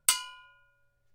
recordings of variouts trumpet extended techniques, performed by David Bithell, recorded by Ali Momeni with a Neumann mics (marked .L) and an earthwords (marked .R). Dynamics are indicated with from pp (very soft) to ff (very loud). V indecas valve, s and l indicate short and long, pitches in names indicate fingered pitches,